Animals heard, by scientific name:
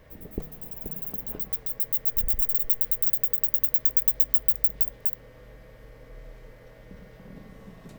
Isophya rectipennis